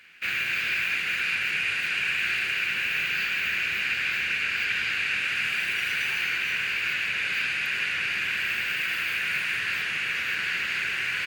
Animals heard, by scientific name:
Psaltoda moerens